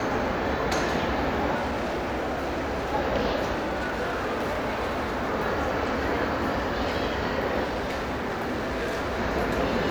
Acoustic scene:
crowded indoor